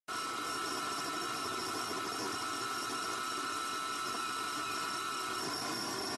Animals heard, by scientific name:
Magicicada septendecim